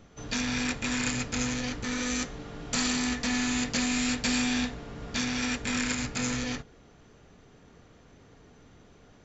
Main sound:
slide rail